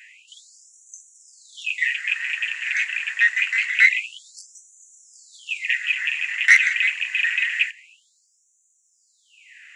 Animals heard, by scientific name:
Boana bischoffi, Leptodactylus latrans, Sphaenorhynchus surdus